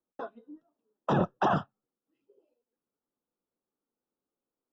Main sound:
cough